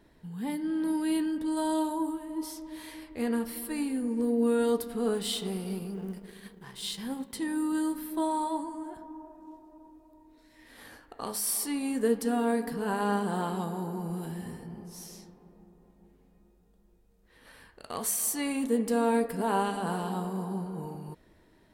female vocal, "dark clouds"
Another vocal clip from my song "the upward swing".
Recorded in Ardour with the UA4FX interface and the the t.bone sct 2000 mic.
woman, female-vocal, singing, female, dark